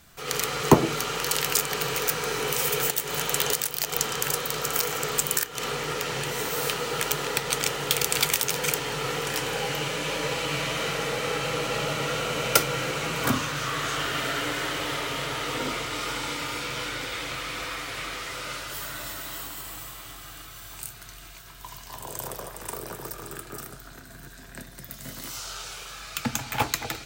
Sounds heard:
cutlery dishes, running water